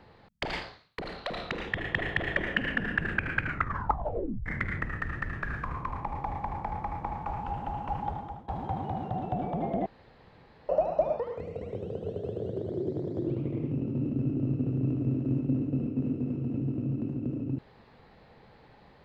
Wet Cork Membrane
The sound of a cube of alien cork bouncing on a membrane.
bubble, cork, electronic, experimental, pop, resonant, snap, synth